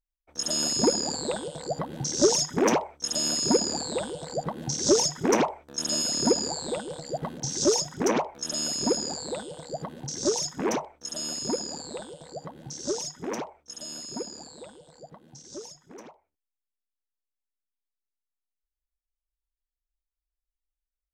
Glitch-like building loop with water and bubble elements.